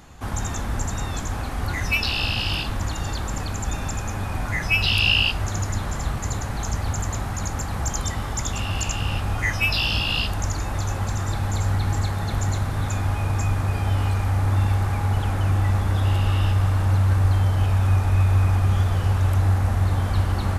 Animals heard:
Northern Cardinal, Red-winged Blackbird, Tufted Titmouse